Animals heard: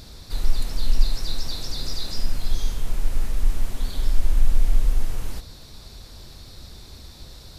Ovenbird, Red-eyed Vireo